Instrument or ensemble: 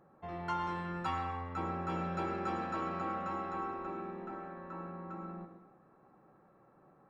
solo piano